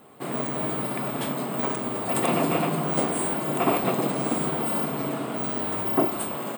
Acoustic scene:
bus